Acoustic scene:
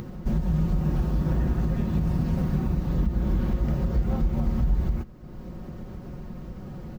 park